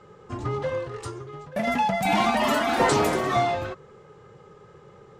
trippy circus or carnival sound fx